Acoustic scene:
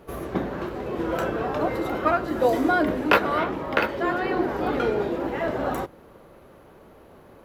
crowded indoor